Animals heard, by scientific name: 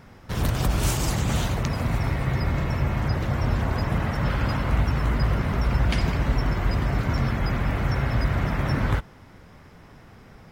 Ornebius kanetataki